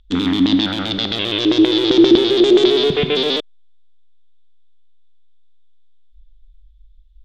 another possible lab or craft sound
alien, outerspace, space-ships